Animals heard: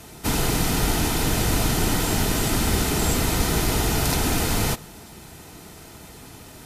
Golden-crowned Kinglet